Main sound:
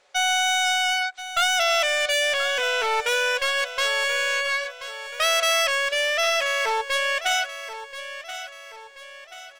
saxophone